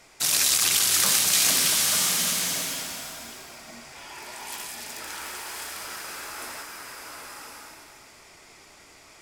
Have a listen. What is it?
Me running my shower faucet in my bathroom.